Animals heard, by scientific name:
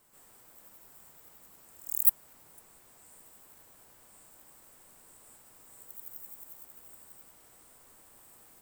Lluciapomaresius stalii